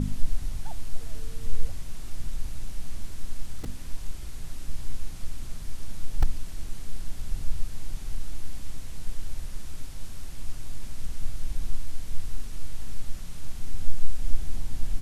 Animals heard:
Hawaiian Petrel